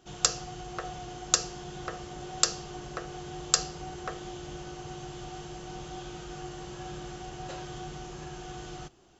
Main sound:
valve